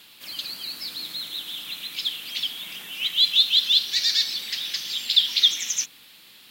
Linnunlaulu, lintuja metsässä / Birdsong in the evening in May, birds singing in the forest, sometimes a distant owl
Lintuja metsässä illalla toukokuussa, eri lajeja, välillä pöllö kauempana.
Paikka/Place: Suomi / Finland / Kitee, Kesälahti
Aika/Date: 16.05.2002
Yle, Linnut, Forest, Soundfx, Linnunlaulu, Finland, Suomi, Birdsong, Yleisradio, Luonto, Finnish-Broadcasting-Company, Nature, Field-Recording, Birds, Tehosteet